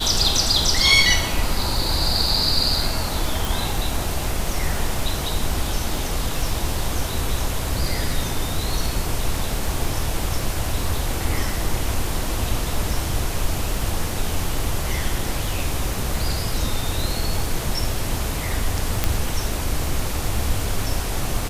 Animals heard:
Blue Jay, Eastern Wood pewee, Ovenbird, Pine Warbler, Red-breasted Nuthatch, Veery